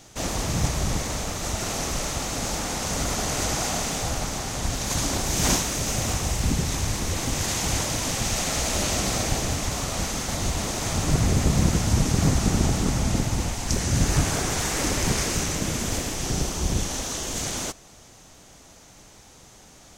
Playa del Carmen ocean waves washing up on the beach
The sound of wind and waves hitting the shoreline at Playa del Carmen, Mexico.